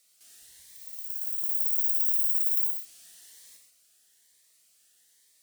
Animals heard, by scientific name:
Chorthippus biguttulus